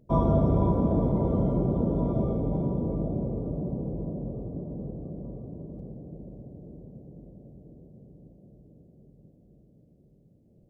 CWD LT solace intro
space, drone, sci-fi, soundscape, dark, ambience, ambient, science-fiction, fx, melancholic, atmosphere, sfx, deep, cosmos, pad, epic